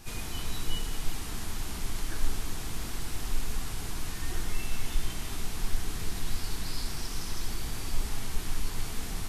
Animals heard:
Black-throated Green Warbler, Hermit Thrush, Northern Parula